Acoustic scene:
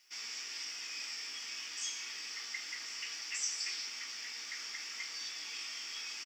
park